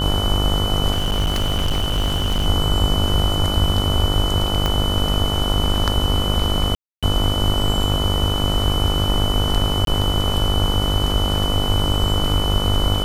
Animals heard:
Hermit Thrush